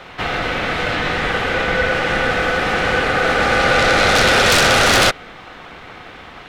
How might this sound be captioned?
Transito pesado de rodovia com muitos caminhões.